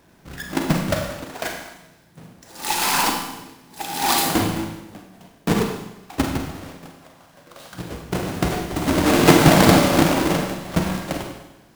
Washing up, rinsing, draining.